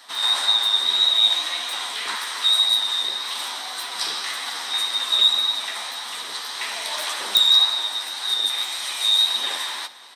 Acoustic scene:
subway station